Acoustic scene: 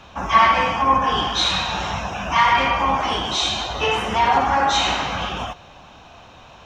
subway station